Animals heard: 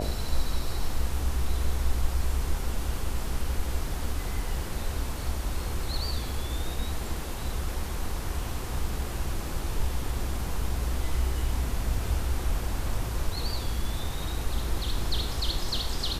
Eastern Wood pewee, Ovenbird, Pine Warbler